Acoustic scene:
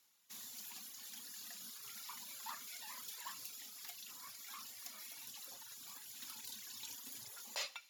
kitchen